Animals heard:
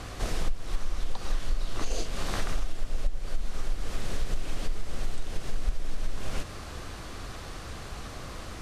Ovenbird